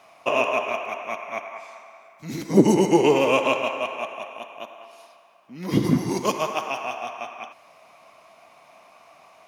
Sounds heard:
laughter, human voice